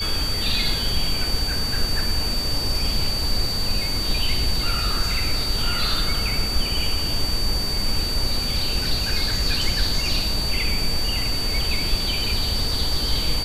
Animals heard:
American Crow, American Robin, Blue Jay, Ovenbird, Pine Warbler, Red-eyed Vireo